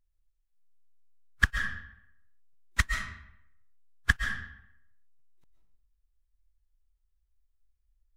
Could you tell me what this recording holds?
Sonido de la fricción del aire al mover un tubo delgado contra el aire
fricci, n, Tubo, viento